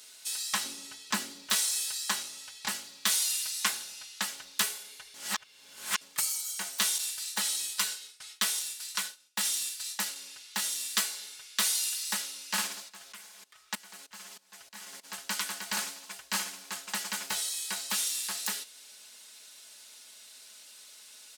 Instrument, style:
drum kit, jazz